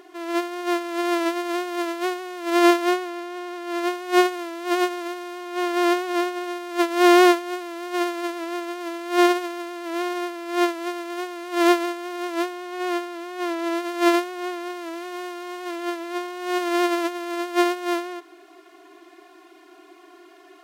A quick simulation of a mosquito flying around I did in puredata (I couldn't find a suitable recording so tried making it )
Link to the pd patch:
bug, buzzing, fly, insect, mosquito, puredata, sound-fx, synth